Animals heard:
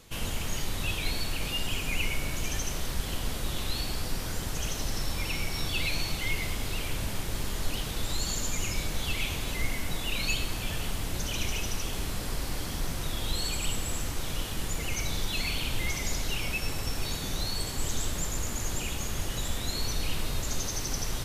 American Robin, Black-capped Chickadee, Black-throated Green Warbler, Eastern Wood pewee